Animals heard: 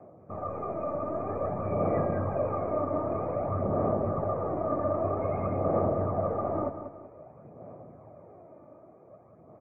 American Robin, Blackburnian Warbler, Ovenbird, Scarlet Tanager, Wood Thrush